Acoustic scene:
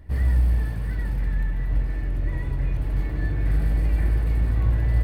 bus